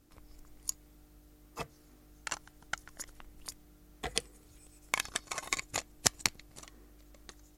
Assembling LEGO bricks
LEGO bricks being manipulated.
{"fr":"Assembler des LEGO","desc":"Des briques LEGO manipulées.","tags":"lego brique brick briques bricks assembler manipuler construire plastique"}
assemble, assembling, bricks, constructing, lego, legos, plastic